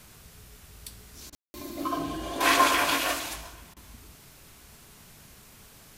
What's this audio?
flushing toilet
the sound of a motion-sensor toilet when it automatically flushes. recorded with SONY linear PCM recorder in a dormitory bathroom stall. recorder was held about two feet away from toilet.
aip09, bathroom, dormitory, water